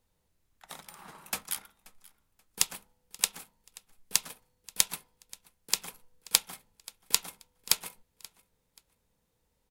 A old typewriter with all sounds you need
typewriter, old, machine